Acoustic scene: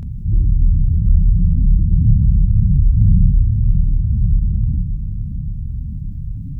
bus